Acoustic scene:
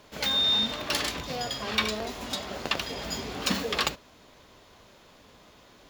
restaurant